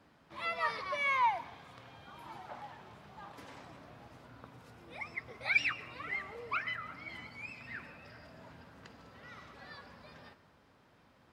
ruins Palestinian children kids playing on dirt mound in rubble of ruined buildings echo3 Gaza 2016
ruins, Palestinian, kids, playing, children